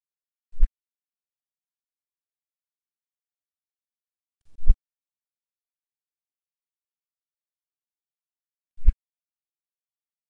swiping a ruler up and down really fast (pitch/ reverse manipulated)